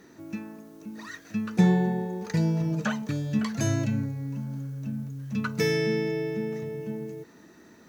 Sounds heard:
acoustic guitar, guitar, plucked string instrument, musical instrument, music